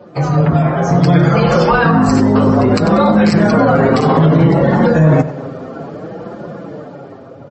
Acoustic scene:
crowded indoor